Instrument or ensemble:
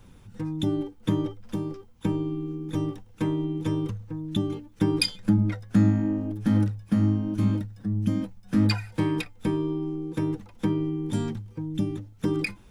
acoustic guitar